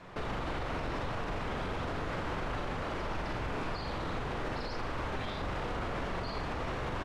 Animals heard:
Dusky Flycatcher